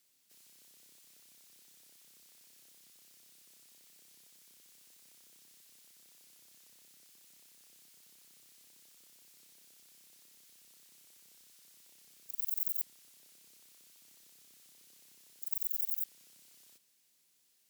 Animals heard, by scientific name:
Antaxius chopardi